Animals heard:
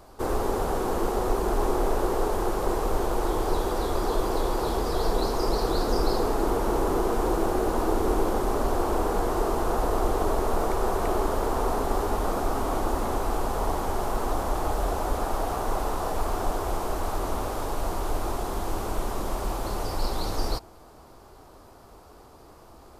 Common Yellowthroat, Ovenbird